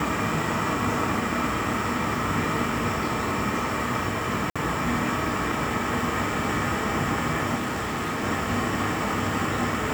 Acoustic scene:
restroom